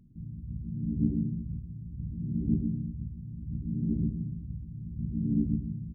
Hum Machinery Power Synthetic Machine Sci-Fi
Loopable sound generated and modified in Adobe Audition. I wanted it to sound like a space ship hum or exotic power station.
Machinery, Power